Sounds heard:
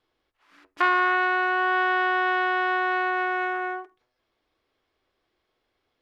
trumpet, brass instrument, musical instrument, music